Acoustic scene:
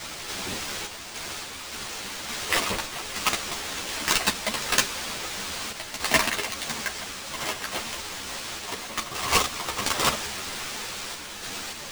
kitchen